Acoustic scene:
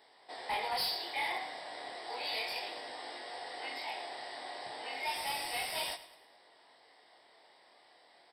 subway